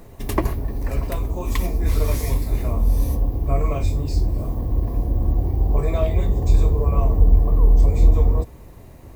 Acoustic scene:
car